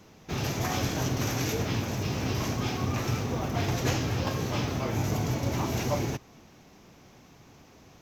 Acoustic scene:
crowded indoor